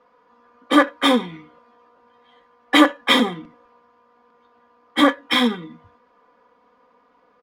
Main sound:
throat clearing